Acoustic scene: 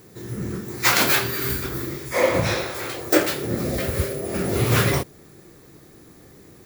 elevator